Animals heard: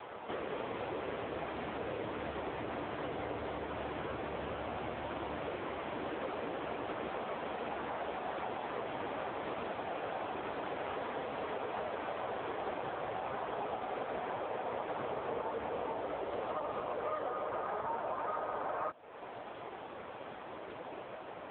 Canada Goose